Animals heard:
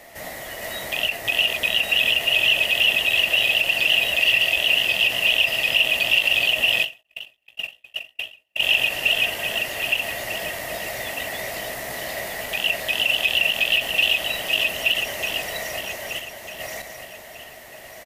Pygmy Batis, Yellow-breasted Apalis